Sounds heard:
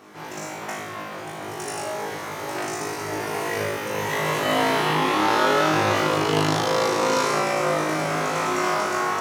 motorcycle, motor vehicle (road), vehicle